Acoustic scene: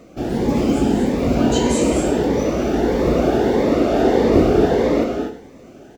subway